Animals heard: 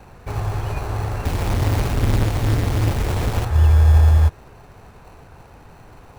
American Robin